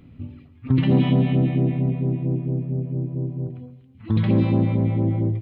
Jazz Vibe
140bpm, 70bpm, C, guitar, jazz, major